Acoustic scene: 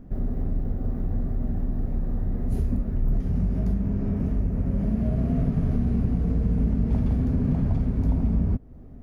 bus